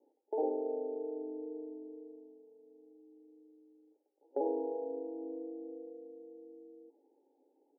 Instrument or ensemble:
electric guitar